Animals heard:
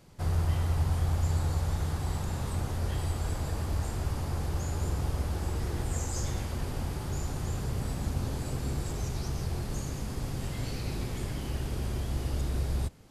Black-capped Chickadee